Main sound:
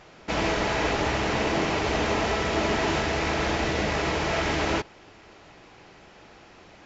fan